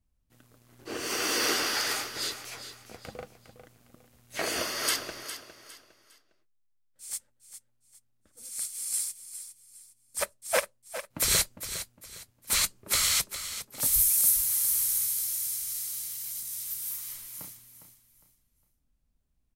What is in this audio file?
Percussive sequence interrupted by a balloon blowing up, squeaks, letting air out; hisses and thick streams, tying the balloon off, bouncing the balloon, general balloon noise.
air, balloon, balloon-blowing, bouncing, hiss, percussive, squeak, stream, tying